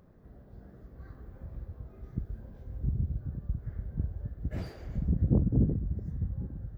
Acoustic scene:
residential area